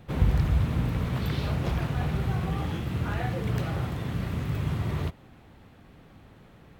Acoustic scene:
residential area